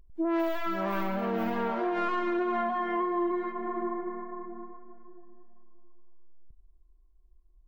Done by Sound Forge FM synthesizer. Basically four added sine waves, each has some percentage of self-modulation(feedback).
The sound effects chain applied over the initial sound is: reverb, chorus, upward compression(sound forge wave hammer), pitch shift(down) and finally vibrato, to simulate a varying speed tape machine.
hornlike, Sound, Forge